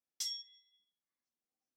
Sword Clash (56)
This sound was recorded with an iPod touch (5th gen)
The sound you hear is actually just a couple of large kitchen spatulas clashing together
clang, ding, hit, iPod, knife, metal, metal-on-metal, ringing, slash, stainless, sword, ting